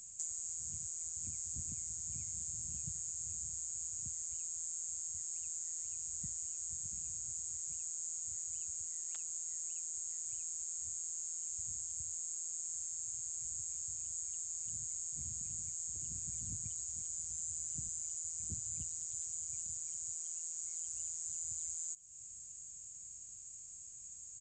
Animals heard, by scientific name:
Diceroprocta eugraphica